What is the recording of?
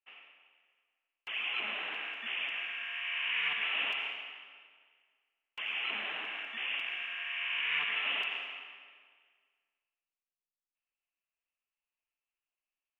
Extra Terrestrial Signal
It is meant to sound like an enigmatic signal or message.
noise, Extra-Terrestrial, movie, processed, harsh, ominous, Alien